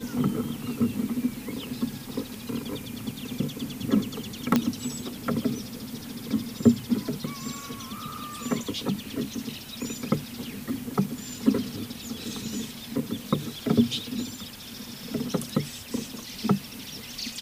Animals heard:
Mariqua Sunbird